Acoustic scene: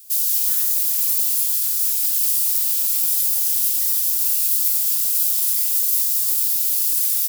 restroom